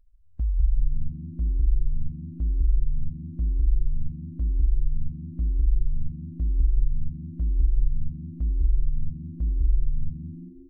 Heartbeat (60 BPM)
Synthesised Heartbeat consisting of Bass Sweeps.